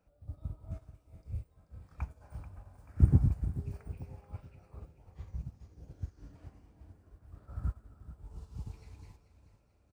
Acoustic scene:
elevator